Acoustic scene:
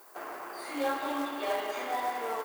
subway station